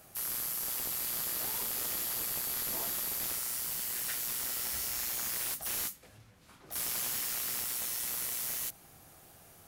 Tattoo Gun
A recording of someone being tattooed the noise of the gun